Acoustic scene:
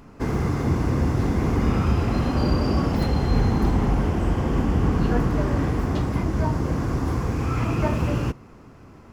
subway